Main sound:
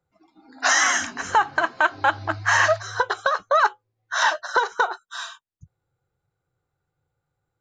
laughter